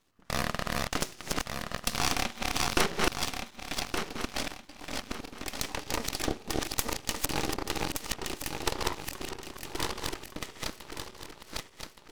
Here I'm cutting up a soda bottle with a serrated knife
bottle, knife, soda